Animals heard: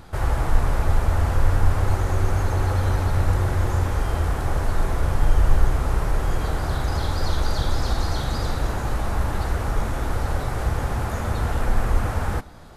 Ovenbird